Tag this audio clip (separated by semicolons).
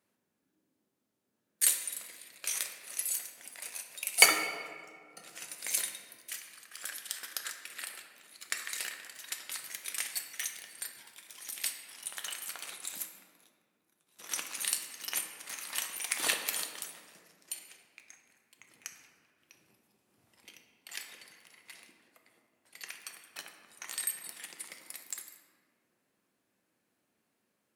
pieces; glass; shards